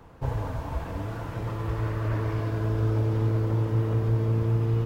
Scooter drive-by
Recorded on Zoom H4N with Rode NTG-3.
The sound a motor scooter driving by on a quiet city street and slowly fading into the distance.
scooter, bike, engine, drive-by, drive, motor, vehicle